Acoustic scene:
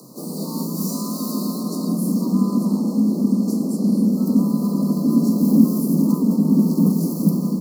car